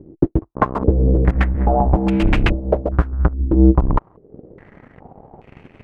Attack loop 114 bpm-07
It is a one measure 4/4 drumloop at 114 bpm, created with the Waldorf Attack VSTi within Cubase SX.
The loop has a low tempo electro feel with some expressive bass sounds,
most of them having a pitch of C. The drumloop for loops 00 till 09 is
always the same. The variation is in the bass. Loops 08 and 09 contain
the drums only, where 09 is the most stripped version of the two.
Mastering (EQ, Stereo Enhancer, Multi-Band expand/compress/limit, dither, fades at start and/or end) done within Wavelab.